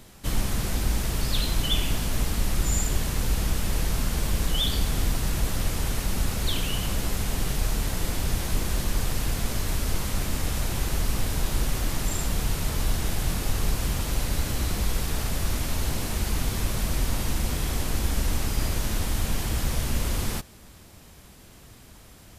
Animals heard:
Blue-headed Vireo, Brown Creeper